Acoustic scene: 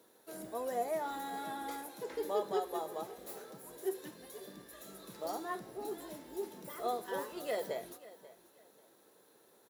restaurant